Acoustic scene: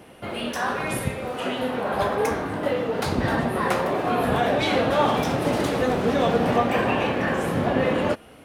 subway station